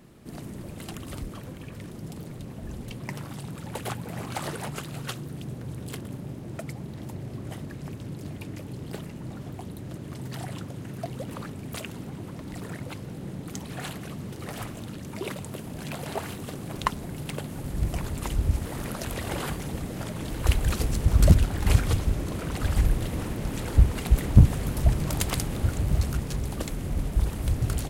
Wind can sometimes play havoc with recording --- BUT, with some luck you can get good wind recordings. Here is a recording of lake waves lapping at the short of a small lake in southern Illinois. This particular day, the winds were blowing steady out of the south at 25 miles an hour, with gusts even higher.
Recording made with my trusted Zoom H4N recorder, using its built-in microphones. Of course a foam wind-screen made this recording listenable. Without the foam wind-screen the recording would simply have been an obnoxious, unintelligable roar!
Also, since the waves were so loud to begin with, I did not have to crank the recording gain real high -- I had the gain only on 65 for this recording.